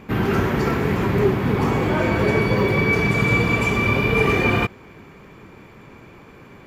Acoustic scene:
subway station